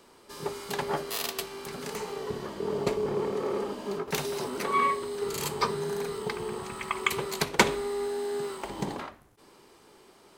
Coffee machine - Mechanism 2
Saeco Incanto Delux doing it's thing. Various noises it makes.
buzz, clank, coffee-machine, electro-mechanics, saeco